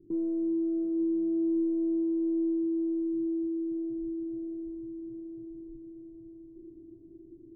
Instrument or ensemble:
strumstick